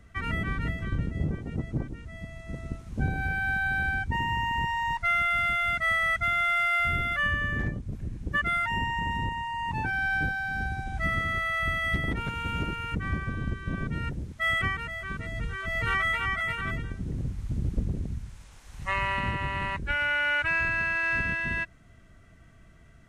melodica moment 3
instrument, melodica, melody